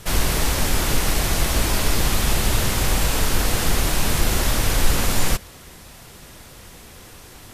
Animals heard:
Golden-crowned Kinglet, Yellow-rumped Warbler